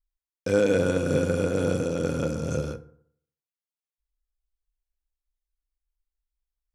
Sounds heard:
burping and eructation